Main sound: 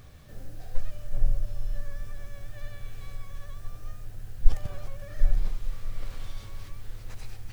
mosquito